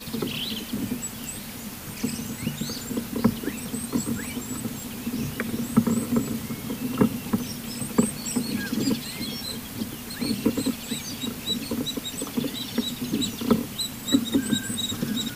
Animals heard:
Red-cheeked Cordonbleu, Rufous Chatterer